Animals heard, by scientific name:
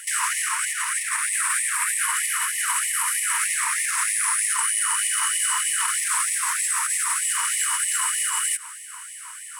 Oecanthus allardi